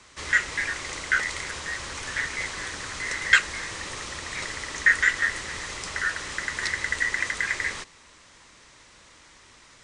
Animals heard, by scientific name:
Boana bischoffi